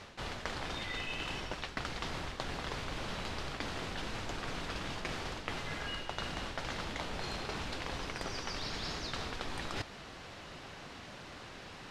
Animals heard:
Chestnut-sided Warbler, Wood Thrush